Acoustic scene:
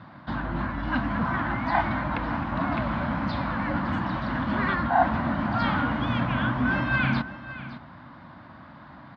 park